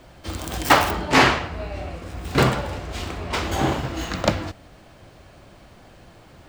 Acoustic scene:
restaurant